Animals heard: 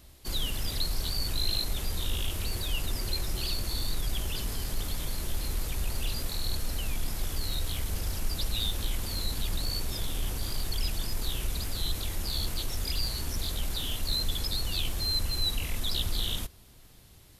Eurasian Skylark